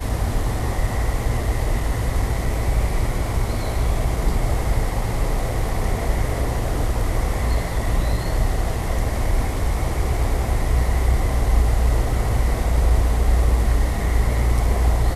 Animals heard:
Eastern Wood-Pewee